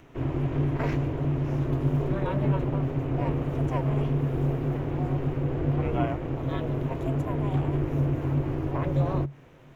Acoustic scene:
subway